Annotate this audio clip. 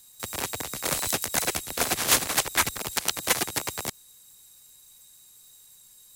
Ambience Spooky Electric Loop 01
An electric ambience sound to be used in sci-fi games, or similar futuristic sounding games. Useful for establishing a mystical spooky background atmosphere for building up suspense while the main character is exploring dangerous territory.
ambience, ambient, atmosphere, cinematic, dark, drone, electric, electronic, futuristic, game, gamedev, gamedeveloping, games, gaming, horror, indiedev, indiegamedev, loop, sci-fi, sfx, soundscape, spooky, video-game, videogames